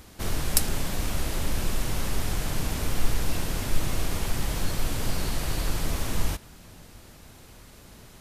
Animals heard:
Black-throated Blue Warbler